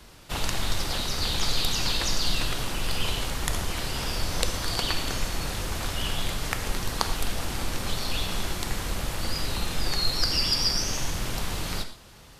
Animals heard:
Black-throated Blue Warbler, Black-throated Green Warbler, Eastern Wood pewee, Ovenbird, Red-eyed Vireo